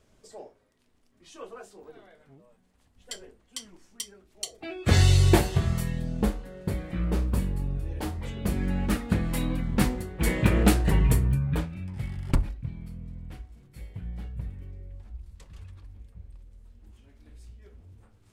walk through repetition room
Walking through the repetition of music band.
Open first door, go into repetition room, close door, walking through room between musicians, open second door, go into chillout, close second door.
Recorded: 2014-03-07.
Recorder: Tascam DR-40.